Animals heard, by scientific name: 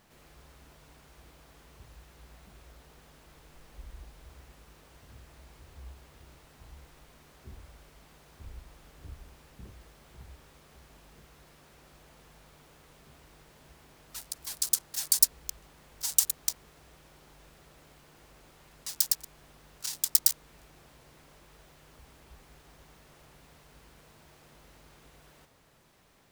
Chorthippus vagans